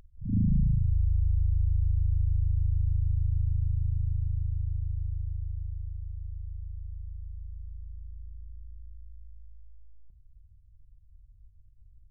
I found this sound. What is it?
LF bass 5
Playing around with FM synthesis. Low frequency tones. Rendered on SoundForge 7
low-frequency, bass